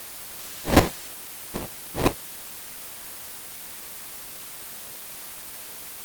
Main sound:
sniff